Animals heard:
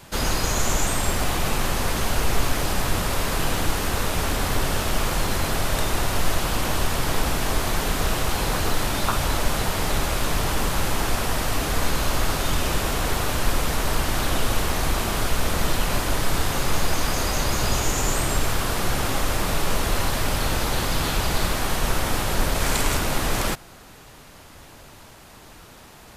Blackburnian Warbler